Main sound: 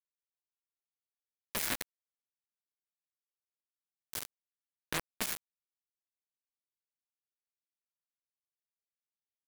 sneeze